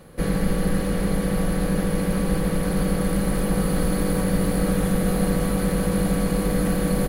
The noise an ice-maker makes from the inside.
Recorded with a Zoom H1 Handy Recorder.